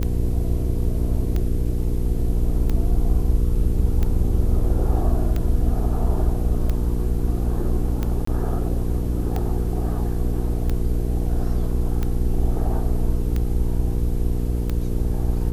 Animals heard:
Hawaii Amakihi